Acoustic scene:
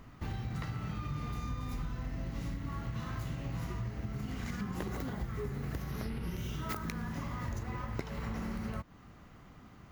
cafe